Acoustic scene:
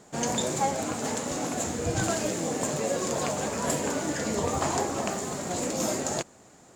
crowded indoor